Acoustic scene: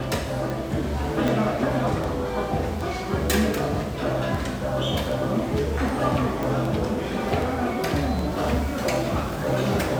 restaurant